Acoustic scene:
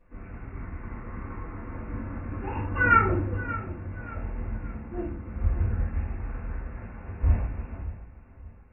street